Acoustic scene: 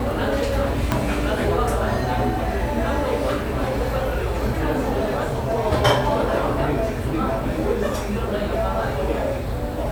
cafe